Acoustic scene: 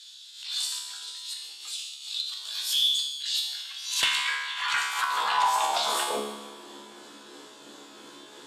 kitchen